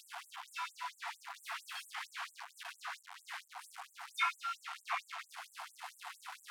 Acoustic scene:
kitchen